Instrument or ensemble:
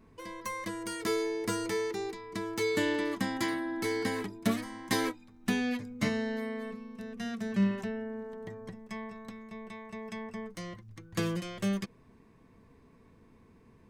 acoustic guitar